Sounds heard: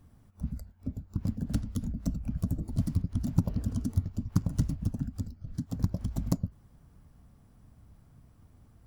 computer keyboard, typing, domestic sounds and home sounds